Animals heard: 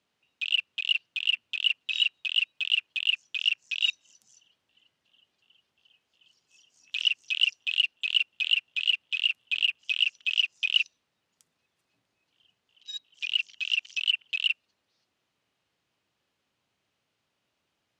Pale Prinia, Pygmy Batis, Yellow-breasted Apalis